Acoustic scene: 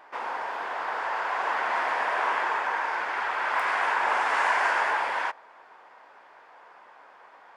street